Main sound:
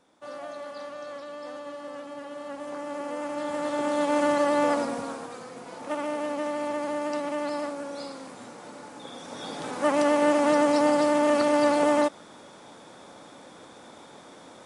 insect buzz